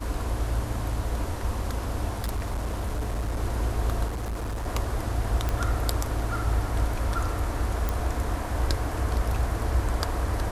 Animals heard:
American Crow